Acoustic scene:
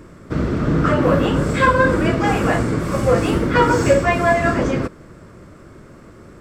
subway